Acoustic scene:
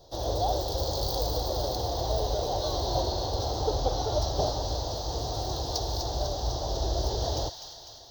street